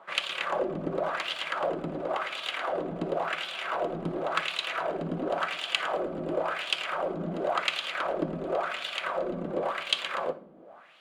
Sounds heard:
engine, mechanisms